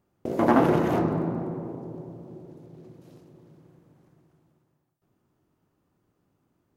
Recordings of different percussive sounds from abandoned small wave power plant. Tascam DR-100.
ambient, drum, field-recording, fx, hit, industrial, metal, percussion